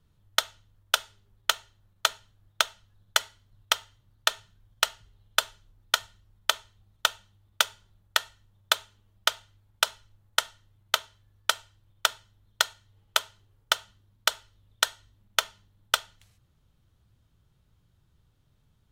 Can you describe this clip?
A Wittner Taktell Piccolo metronome playing at 108 BPM
Recorded in mono with an AKG 414, Fredenstein mic amp, RME Fireface interface into Pro Tools. Timing corrected.
Wittner, 108, clockwork